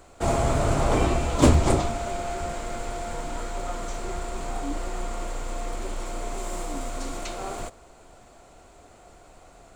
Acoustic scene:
subway